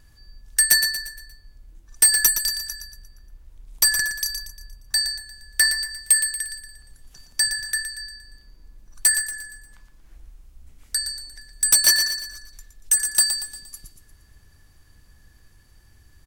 Studio recorded bell microphone schoeps Ortf mixed with Neuman U87
Bells, Foley, Studio